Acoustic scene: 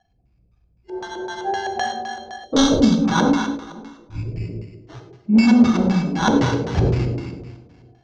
elevator